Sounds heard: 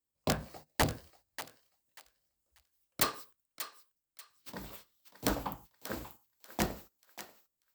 footsteps, light switch